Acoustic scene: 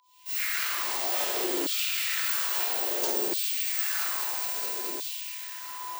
elevator